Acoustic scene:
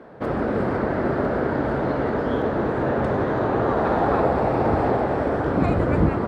residential area